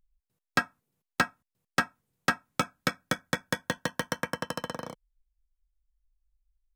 Bouncing Golf Ball
This is a close up recording of a golf ball being dropped on a thick marble table.